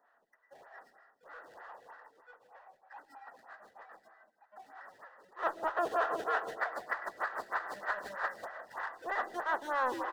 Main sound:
laughter